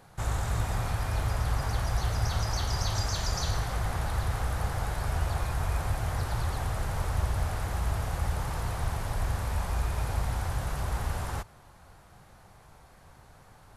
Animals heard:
Blue-winged Warbler, Ovenbird